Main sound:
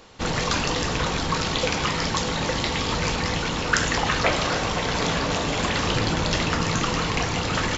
pump